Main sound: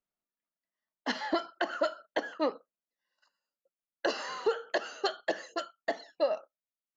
cough